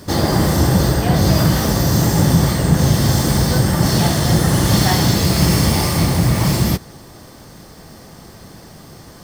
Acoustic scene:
subway